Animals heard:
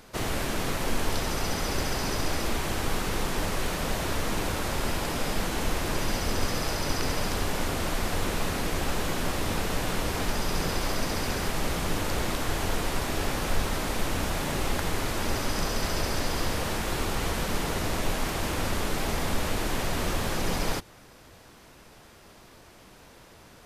Black-throated Green Warbler, Dark-eyed Junco